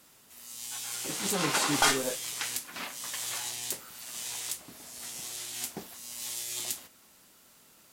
Long recording of a Jacob's Ladder constructed by a friend of mine. Near the end of the recording, the arc crosses through a sheet of paper several times.
This was taken from the audio track of a video shoot. Recorded with the internal microphone of a Sony DCR-TRV8 Handycam.
Still frame from the video, showing a close-up of the paper:
arc, buzz, crackle, effects, electric, electrical, electricity, flickr, fx, shock, spark, unprocessed, zap